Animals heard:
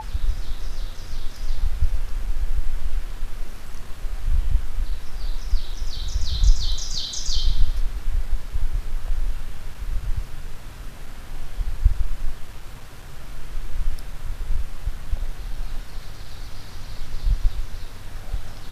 Ovenbird